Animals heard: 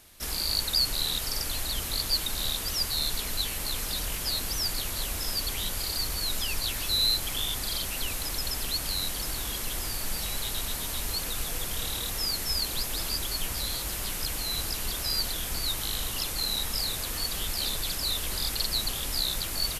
Eurasian Skylark